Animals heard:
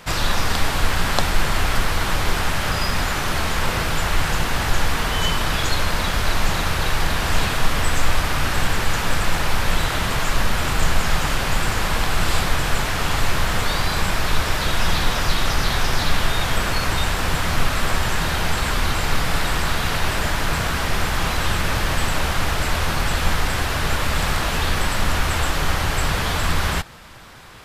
Hermit Thrush, Ovenbird, Yellow-bellied Sapsucker